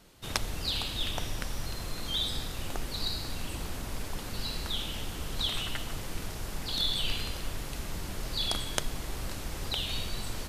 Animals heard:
Black-throated Green Warbler, Blue-headed Vireo, Hermit Thrush